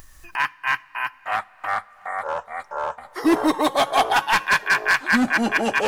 Evil laugh.
Thank you!